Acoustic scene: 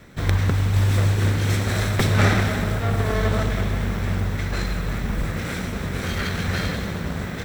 elevator